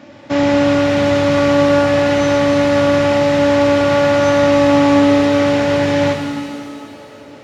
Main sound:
fan